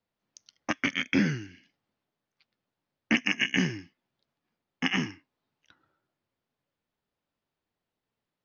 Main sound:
throat clearing